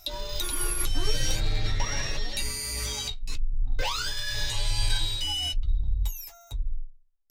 Robotic Repair
An attempt at creating an android robot being repaired. Although, it does sound like it could be an angry printer just as well..
The basic method is fairly minimal. Just a saw and square wave being ring modulated in real-time.
alien, android, artificial, computer, film, futuristic, games, machine, mechanics, repair, robotic, Sci-fi, technology